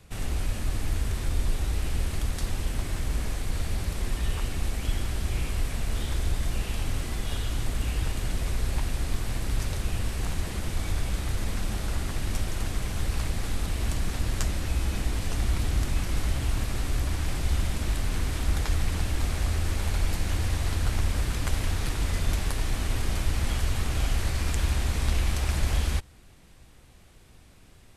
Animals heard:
Scarlet Tanager, Wood Thrush